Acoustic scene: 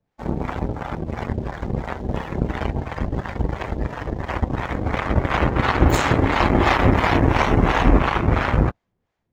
street